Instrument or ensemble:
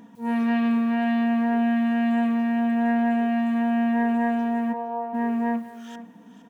baroque bass recorder